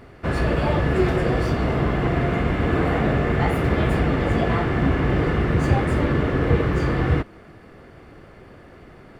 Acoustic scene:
subway